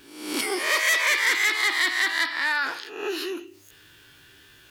witchy laugh 5
A witchy laugh.
woman, female, witch, laugh, granny, witchy, girl, grandma